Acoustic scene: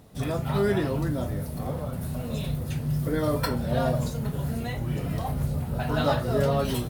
restaurant